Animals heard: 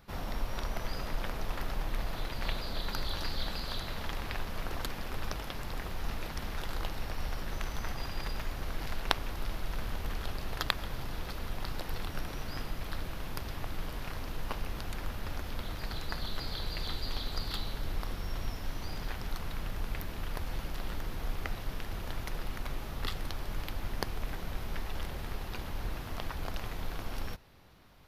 Black-throated Green Warbler, Ovenbird